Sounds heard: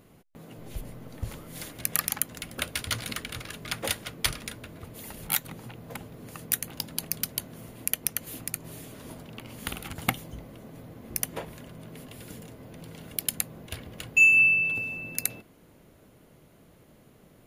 keyboard typing, phone ringing